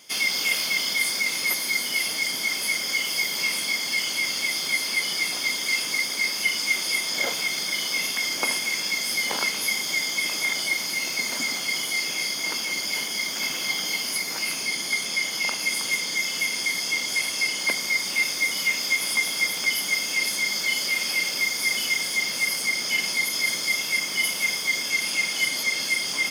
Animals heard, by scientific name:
Mecopoda elongata